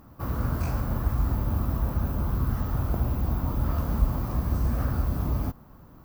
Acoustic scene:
residential area